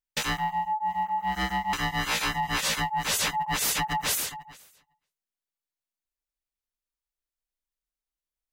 Harsh FM World 7
ΑΤΤΕΝΤΙΟΝ: really harsh noises! Lower your volume!
Harsh, metallic, industrial sample, 2 bars long at 120 bpm with a little release, dry. Created with a Yamaha DX-100